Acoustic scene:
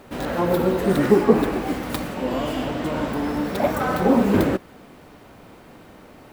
subway station